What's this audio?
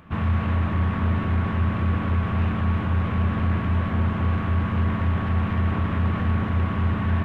Unidentified signal (any radio operator in the room?)
unidentified, electronic, dxing, shortwave, radio, static, noise